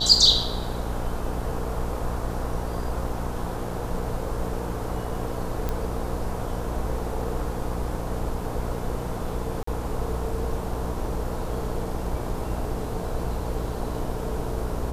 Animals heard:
Ovenbird